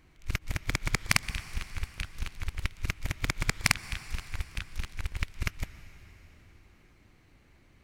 Pitched and Looped Sputter Top
Modified from a previously posted sound file, "Sputter Top", where I twisted a child safety cap on a pill bottle at differing speeds. This one pitched up a sample of that and then looped it for a "triplet" rhythm.
shift, rhythmic, pill, pitch, plastic